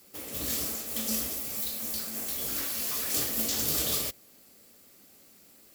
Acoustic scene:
restroom